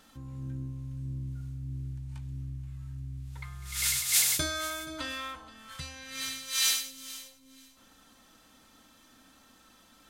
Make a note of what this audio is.
acoustic guitar with fab filter in ableton live
this is the same acoustic guitar but processed in ableton and with fab filter saturn